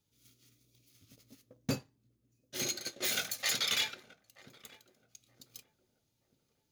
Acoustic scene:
kitchen